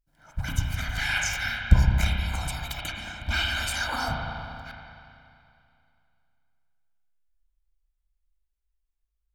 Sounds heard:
whispering, human voice